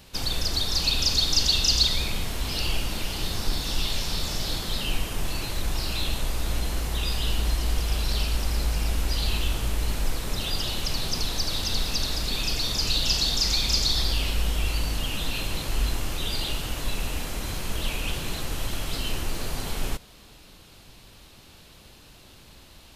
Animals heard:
Ovenbird, Red-eyed Vireo, Scarlet Tanager